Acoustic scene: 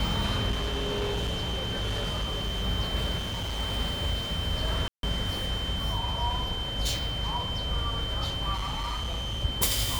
street